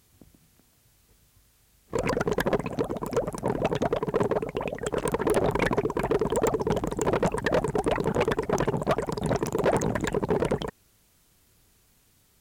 stereo bubbles (straw)
bubbles- made with a straw and recorded just below the water surface.
2x piezo hydrophone-> TC SK48
bubbles, bubble, straw, piezo, stereo, straw-bubbles, hydrophone, underwater